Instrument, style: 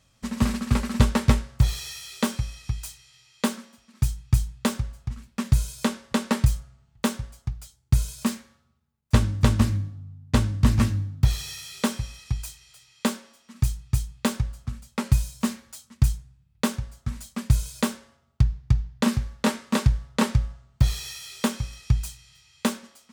drum kit, funk